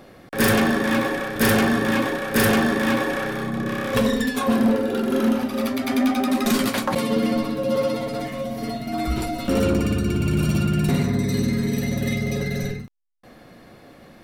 Rhythmical Vibrations
This sound is of an extended technique for classical guitar called
Rhythmical Vibration R.V
Classical, Extended, Guitar, Rhythmical, technique